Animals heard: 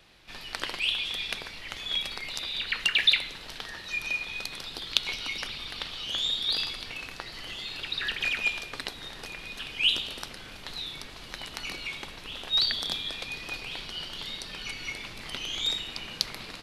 Apapane, Hawaii Amakihi, Iiwi, Omao